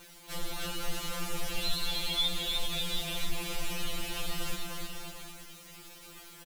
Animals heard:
American Crow, Eastern Wood pewee, Red-eyed Vireo, Scarlet Tanager